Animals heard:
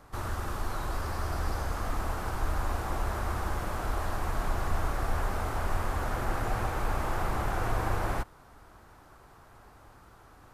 Black-throated Blue Warbler